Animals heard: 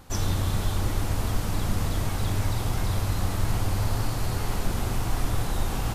Black-capped Chickadee, Ovenbird